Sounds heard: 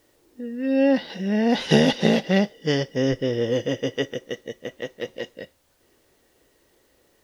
laughter, human voice